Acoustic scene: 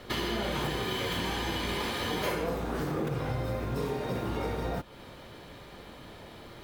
cafe